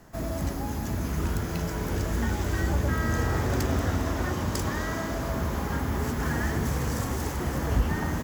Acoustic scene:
street